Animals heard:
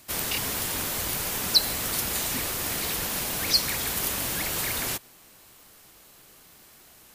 Northern Crombec